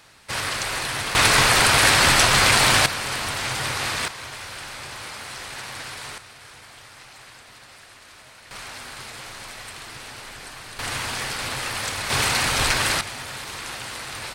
Recorded with a Samson Q1U
Heavy rain sounds during spring.
FX, Storm, Weather